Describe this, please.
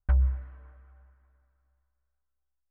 BASS RVB 5
bass, reverb